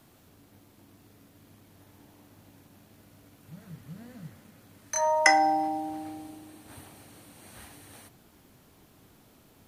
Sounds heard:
phone ringing